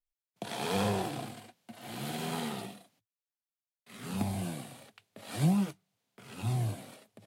aerial ropeslide, slide, sliding, shrill, glide, dragging